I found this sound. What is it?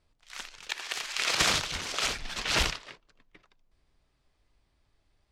A crumpled up piece of paper being flattened back out again.
paper, wastepaper, scrunched, crumpled, ball